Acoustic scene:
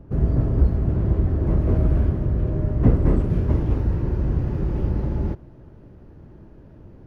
subway